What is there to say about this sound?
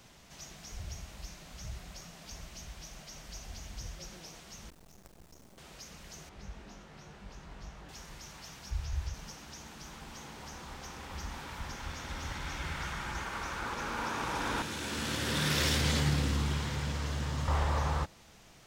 Recorded on the road descending from the Sljeme hill with iphone XS.